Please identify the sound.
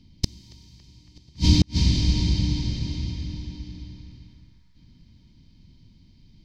this series is about transition sfx, this is stacked sound effects made with xsynth,dex and amsynth, randomized in carla and layered with cymbal samples i recorded a long time ago
crash, cymbal, impact, noise, transition, white, woosh